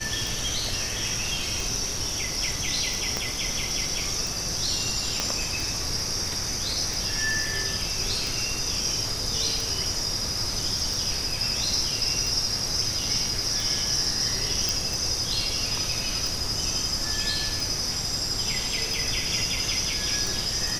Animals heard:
Black-billed Thrush, Boat-billed Flycatcher, Buff-throated Saltator, Striped Cuckoo, Thrush-like Wren, Undulated Tinamou, White-winged Becard, unidentified bird